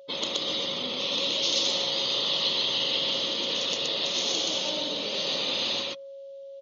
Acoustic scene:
residential area